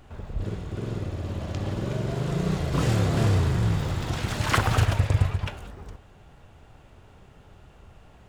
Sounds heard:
engine starting, motorcycle, engine, motor vehicle (road), vehicle